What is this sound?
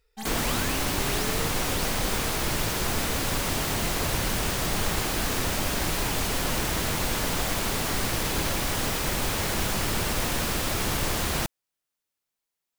Special Effect Created using Audacity.